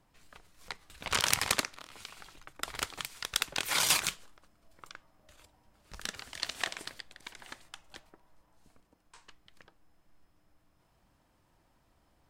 Paper being shuffled around, pencils being rolled on a table, and misc. office equipment being handled on a table. Useful for cropping out one or two sounds for your projects. I created this as foley for a stop-motion film project. I'll also upload a few individual sounds cut from this roll.